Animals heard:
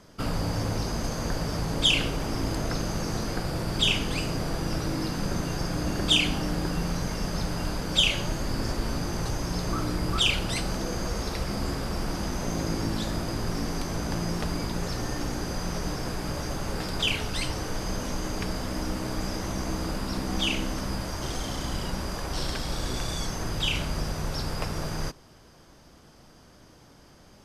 Boat-billed Flycatcher